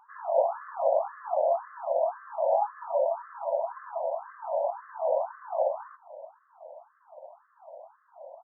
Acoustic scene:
residential area